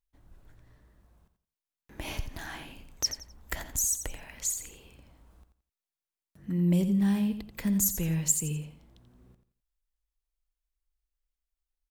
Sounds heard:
whispering, human voice